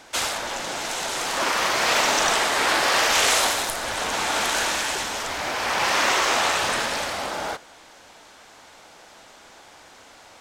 Jää, jäähileet aallokossa / Ice, frostworks clinking among waves
Jäähileet aaltoilevat rantaan. Jään kilinää ja sihinää aaltojen tahdissa.
Paikka/Place: Suomi / Finland / Lapinlahti, Varpaisjärvi
Aika/Date: 01.01.1995